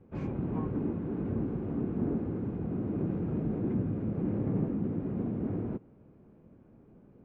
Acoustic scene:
subway